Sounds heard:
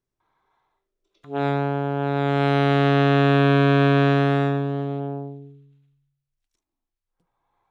wind instrument and woodwind instrument, musical instrument, music